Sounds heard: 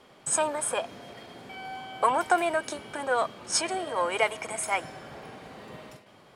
subway and metro and underground, human voice, rail transport, vehicle